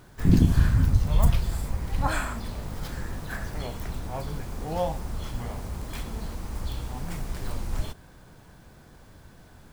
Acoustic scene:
park